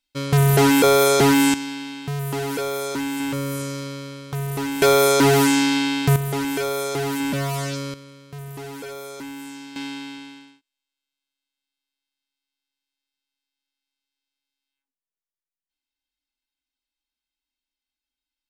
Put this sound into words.
Some recordings using my modular synth (with Mungo W0 in the core)
Analog, Modular, Mungo, Synth, W0